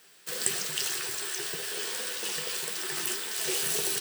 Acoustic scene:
restroom